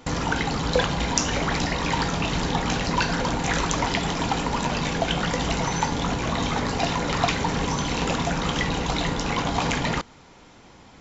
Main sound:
pump